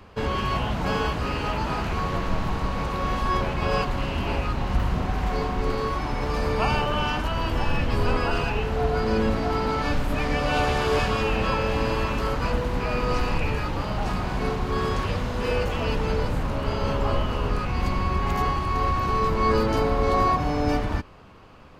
busy street with distant street musician playing on harmonica